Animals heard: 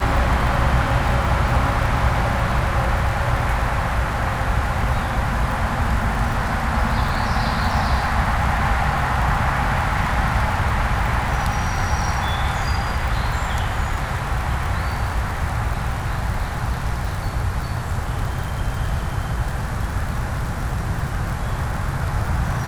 Common Yellowthroat, Song Sparrow